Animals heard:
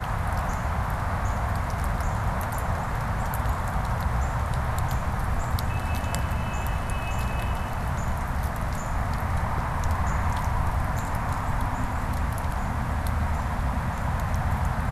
Northern Cardinal